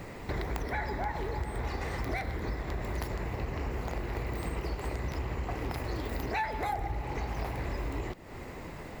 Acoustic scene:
park